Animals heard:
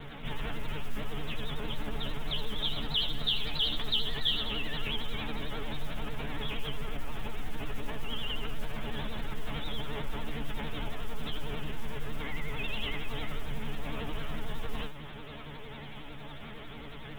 Blue-headed Vireo, Hermit Thrush, Ovenbird